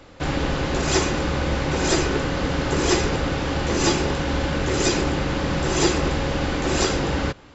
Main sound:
slide rail